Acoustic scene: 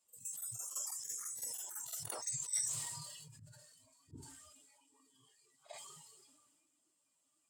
kitchen